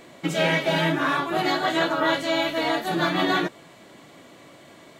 Field recording at Chemre Gompa Ladakh, India. Recorded by Sony PCM-D1.